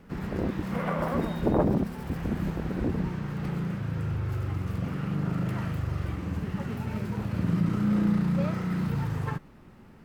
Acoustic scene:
street